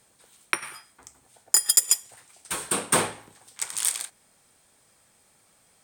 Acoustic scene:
kitchen